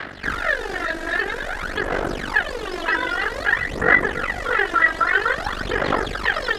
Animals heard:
Erckel's Francolin, Hawaii Amakihi